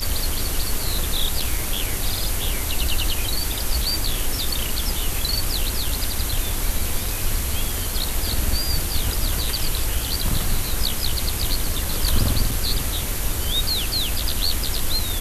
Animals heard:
Eurasian Skylark, Hawaii Amakihi